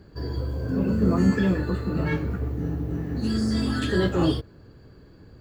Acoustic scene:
cafe